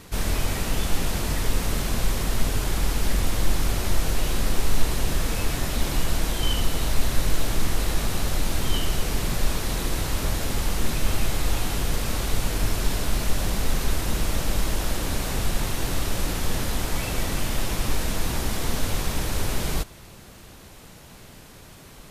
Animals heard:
Hermit Thrush, Swainson's Thrush